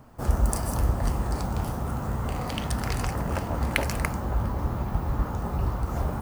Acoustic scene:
park